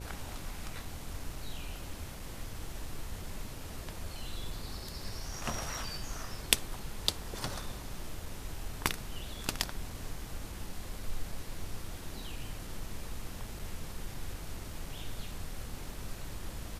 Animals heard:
Black-throated Blue Warbler, Black-throated Green Warbler, Blue-headed Vireo